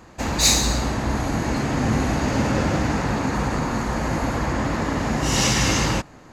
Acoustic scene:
residential area